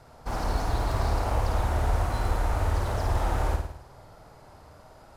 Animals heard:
American Goldfinch